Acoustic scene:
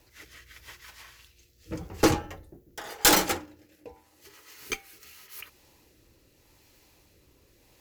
kitchen